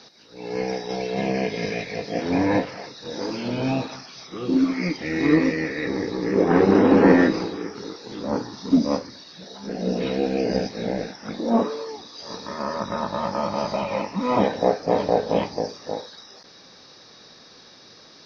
a group of hippos is grunting in Kafue River in Zambia. recorded in the morning on safari